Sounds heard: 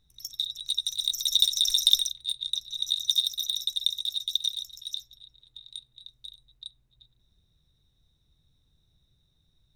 bell